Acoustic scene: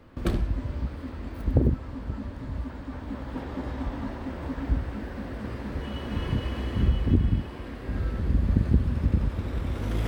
street